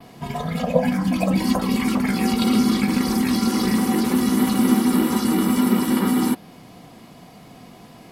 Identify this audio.
dead toilet flush
Our dormitory toilet sometimes flush very strangely. It sounds like bubbles and rumble. I recorded it two times. No idea, what cause this but recordings are mostly from morning times, between 7 and 9 AM. Recorded with Zoom H1, lovcut filtering at the very end as I probably hit the recorder loudly.